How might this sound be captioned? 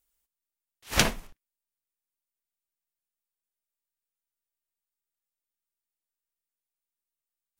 Spotlight clear
movie-feature, searchlight, Scheinwerfer, floodlight